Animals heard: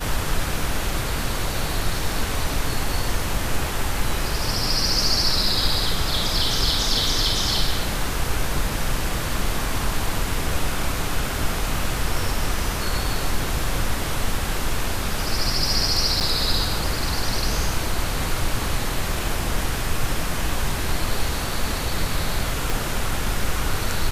Black-throated Green Warbler, Dark-eyed Junco, Ovenbird, Pine Warbler